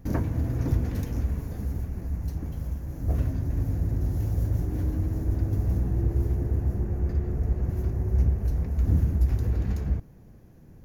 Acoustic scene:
bus